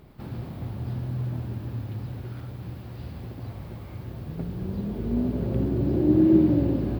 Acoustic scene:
car